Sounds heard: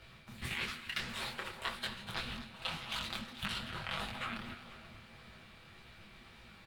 crumpling and crinkling